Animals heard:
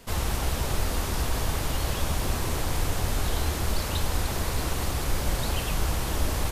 Red-eyed Vireo